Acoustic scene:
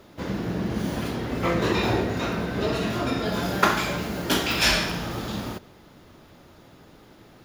restaurant